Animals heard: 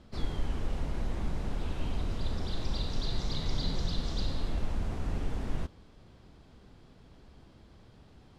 Eastern Wood pewee, Ovenbird, Red-eyed Vireo